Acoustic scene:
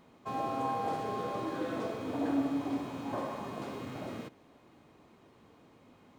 subway station